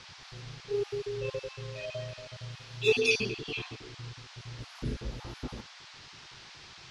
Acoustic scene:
elevator